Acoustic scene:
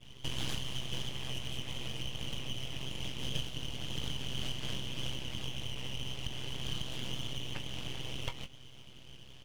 residential area